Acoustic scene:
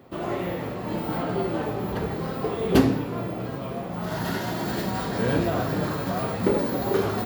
cafe